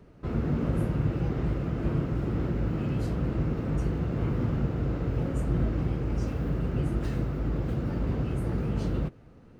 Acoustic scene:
subway